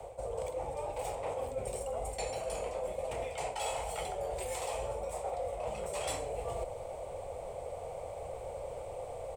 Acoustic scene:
restaurant